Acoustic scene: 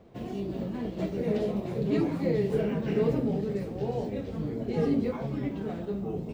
crowded indoor